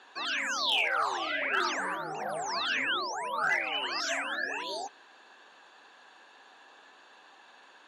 Single osc, lfo on v/oct, tons of reverb/delay provided by Chronoblobs and Clouds modules.
Initially this sounds quite nice but it gets tiring really fast!
VCV rack patch:chronoblobs_clouds